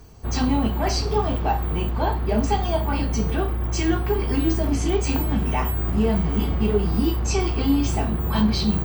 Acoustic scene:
bus